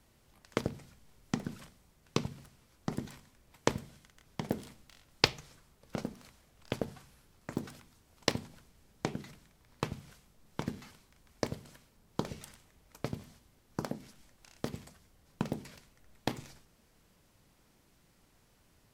ceramic 17a boots walk
Walking on ceramic tiles: boots. Recorded with a ZOOM H2 in a bathroom of a house, normalized with Audacity.
footstep, footsteps, steps